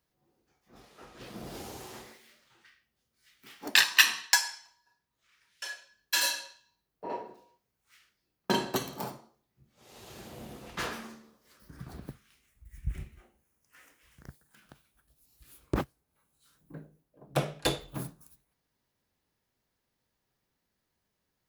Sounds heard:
cutlery dishes, door open close, wardrobe drawer open close